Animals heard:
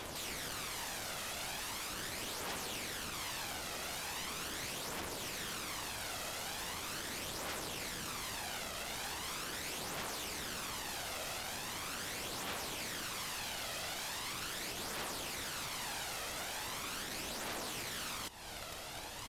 Pine Warbler